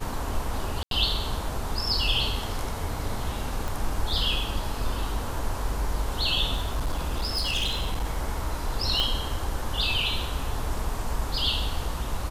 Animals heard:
Red-eyed Vireo